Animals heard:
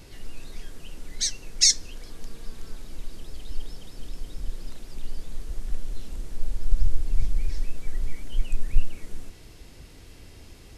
Hawaii Amakihi, Red-billed Leiothrix